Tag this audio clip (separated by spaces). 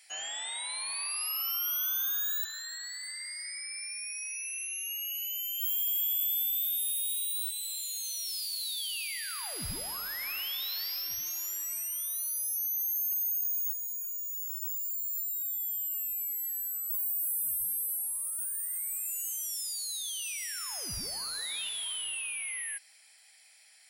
sample production music shot synth single short piano Smooth electronica one effect effects